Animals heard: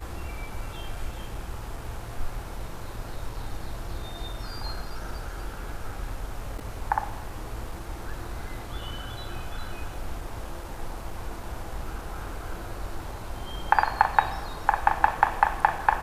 American Crow, Hermit Thrush, Ovenbird, Yellow-bellied Sapsucker